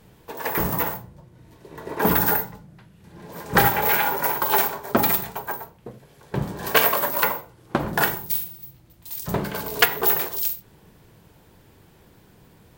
Step Bass Chain 2
For 2021 version of Christmas Carol I recorded my own version of the Marley entrance. The steps are enhanced with a piano note and the chain effect is from an actual tow chain.
carol, christmas, entrance, ghost, marley, steps